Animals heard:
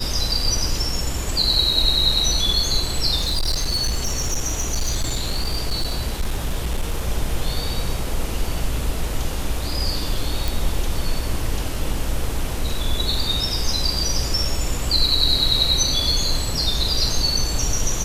Eastern Wood pewee, Hermit Thrush, Winter Wren